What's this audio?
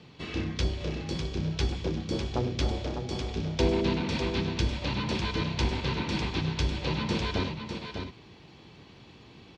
wait for machine
In Am, 120 bpm. Created with Studio One.
Loop for game, film and other. I hope it'll be useful)